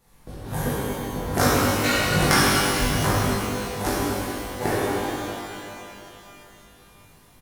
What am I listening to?
Here are the sounds recorded from various objects.
france, glue, lapoterie, mysounds, rennes